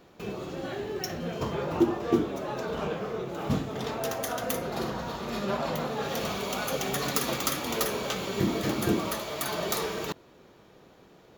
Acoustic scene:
cafe